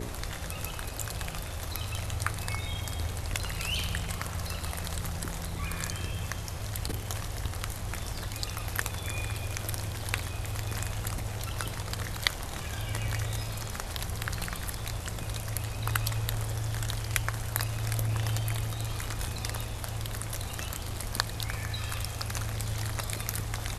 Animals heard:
Blue Jay, Great Crested Flycatcher, Wood Thrush